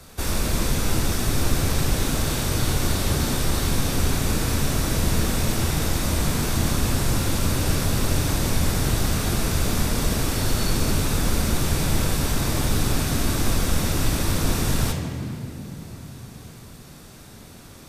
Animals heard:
Black-throated Green Warbler, Ovenbird